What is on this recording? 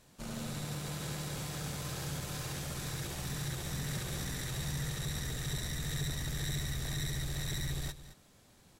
double glitch violence
Sound that was produced by cartridge-tilted gameboy advance sp and distorted by looping glitch on cheap realtek soundcard. Additional delays in puredata.
The whole variety of different noises, but in general that sounds crispy. And disturbing.
audio-violence, cartridge-tilting, game-boy, glitch, noise, puredata, wierd